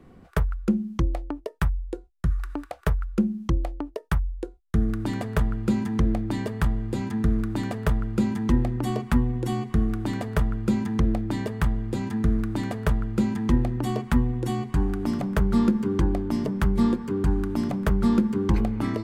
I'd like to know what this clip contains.
Warm guitar rhythm Intro
Metal strings guitar and percussion rhythm for intro
cadency, acoustic, rhythm, percussion, cadence, guitar, intro